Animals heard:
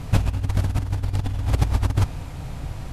Red-eyed Vireo